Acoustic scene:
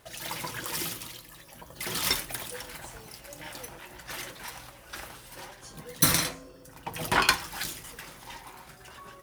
kitchen